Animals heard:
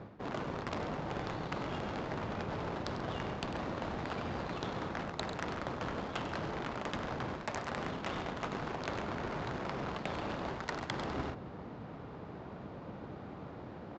Red-eyed Vireo